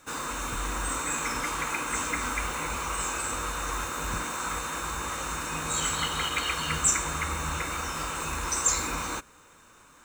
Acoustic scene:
park